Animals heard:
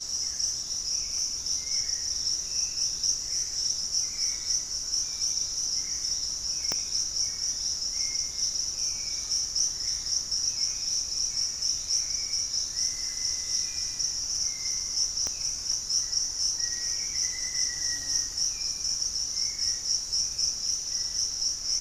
Black-faced Antthrush, Fasciated Antshrike, Hauxwell's Thrush, Thrush-like Wren, White-throated Woodpecker